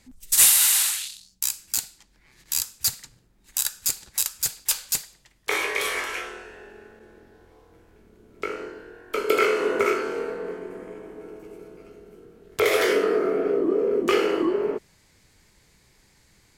Tape & Microsound DROME Reel
Created and formatted for use in the Make Noise Morphagene by Walker Farrell.
Includes field recordings of a classic pin art toy, a couple of thunder tubes, a toy claw, a drum, a lamellophone, and pouring ginger ale.